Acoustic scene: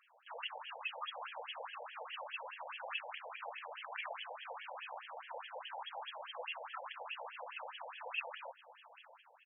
park